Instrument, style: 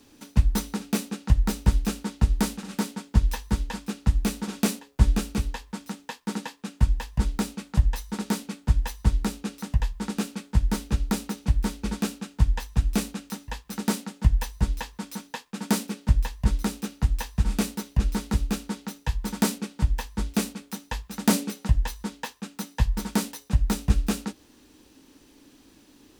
drum kit, latin